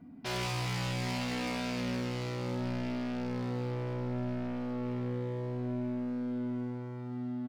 B2 Power Chord Open
Distortion, Electric-Guitar